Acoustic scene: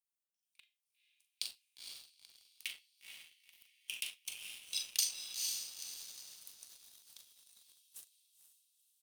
restroom